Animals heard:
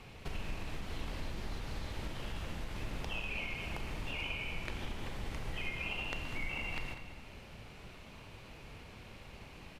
American Robin, Ovenbird, Red-eyed Vireo